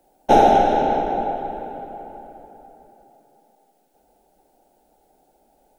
forehand far
Synthetic tennis ball hit, forehand, coming from the opponent.